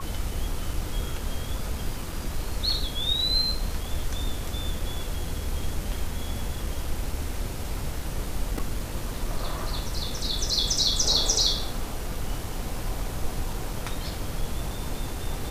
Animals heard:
Eastern Wood pewee, Ovenbird, Unknown